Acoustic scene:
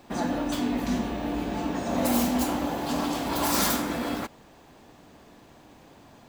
cafe